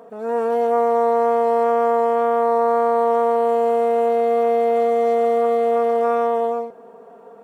Low note (A#) of a plastic vuvuzela played medium.
microphone used - AKG Perception 170
preamp used - ART Tube MP Project Series
soundcard - M-Audio Auiophile 192